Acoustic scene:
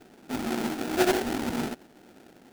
park